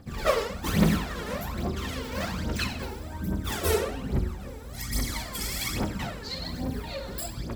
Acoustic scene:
cafe